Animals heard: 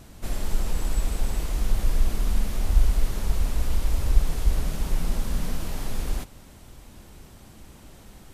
Golden-crowned Kinglet